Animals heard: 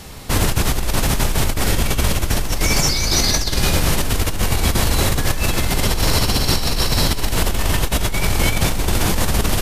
Chestnut-sided Warbler, Pine Warbler, Tufted Titmouse, Wood Thrush